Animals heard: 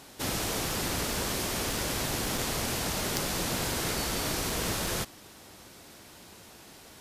Black-throated Green Warbler